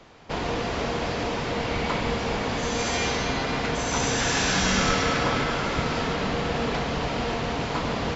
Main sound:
fan